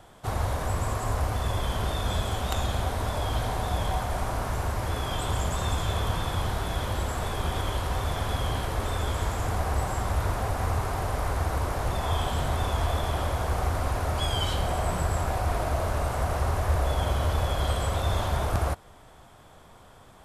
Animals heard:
Black-capped Chickadee, Blue Jay